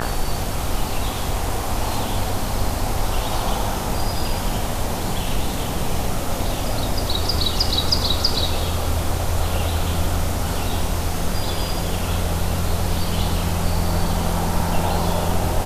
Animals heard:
Black-throated Green Warbler, Ovenbird, Red-eyed Vireo